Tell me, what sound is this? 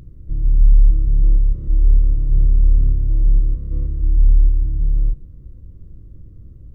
Rumble in C2
Originally a water glass pitch tuned to a C5, this sound file has been modified down to a C2, echoed twice and slowed down by 73% giving this sound clip a very rich and bass heavy resonance.